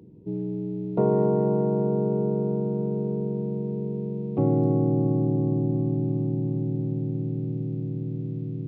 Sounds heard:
piano, keyboard (musical), musical instrument, music